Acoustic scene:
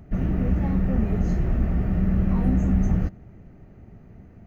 bus